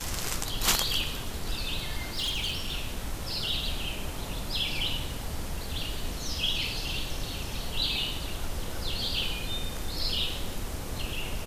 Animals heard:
Ovenbird, Red-eyed Vireo, Wood Thrush